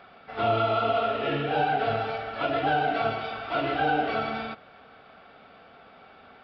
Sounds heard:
singing, musical instrument, human voice, music